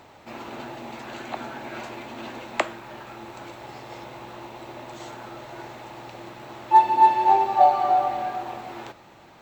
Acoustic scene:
elevator